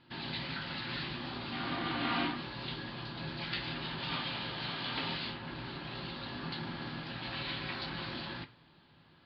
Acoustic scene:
restroom